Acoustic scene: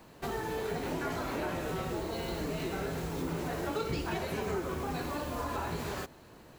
crowded indoor